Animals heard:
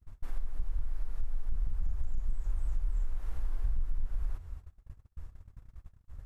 Blackburnian Warbler